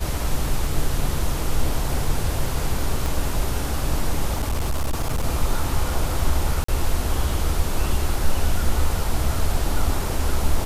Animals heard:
Scarlet Tanager